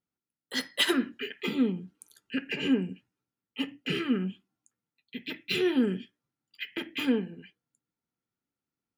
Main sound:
throat clearing